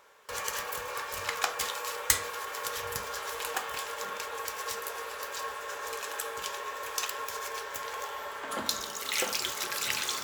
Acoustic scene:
restroom